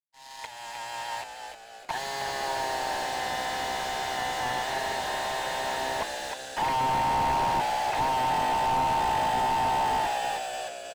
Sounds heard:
camera, mechanisms